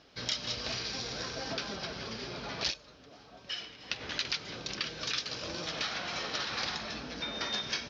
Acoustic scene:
restaurant